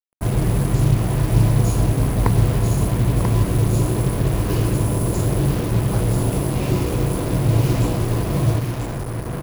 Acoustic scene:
elevator